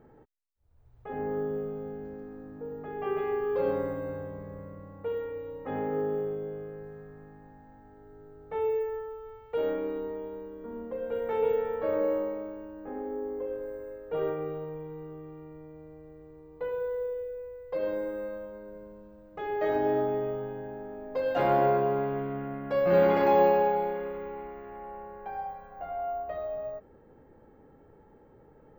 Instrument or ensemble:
solo piano